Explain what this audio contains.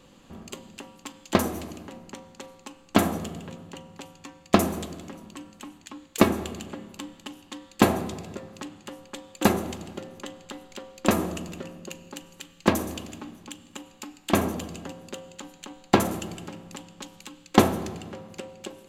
SPANISH DRUM EDIT 1a
(Additional) Music by Christopher Peifer
beat, castanets, drums, hand-drum, loop, percussion, shaky-egg, Spanish